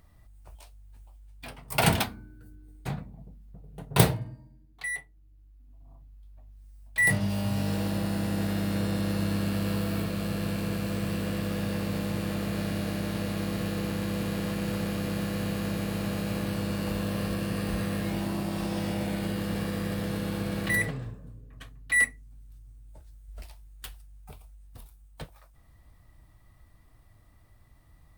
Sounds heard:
footsteps, microwave